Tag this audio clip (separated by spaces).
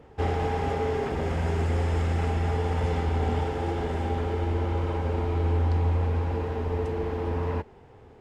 bobcat construction drive engine motor work